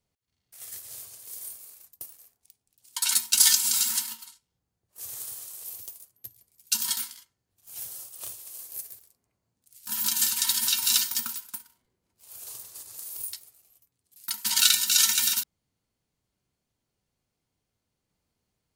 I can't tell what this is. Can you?
Recorded with AT875R inside the jar.
Coins; Coins being dropping in glass jar, coins, glass, metal, hollow, dropping, change, money